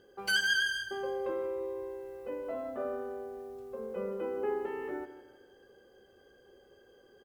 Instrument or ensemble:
accompanied violin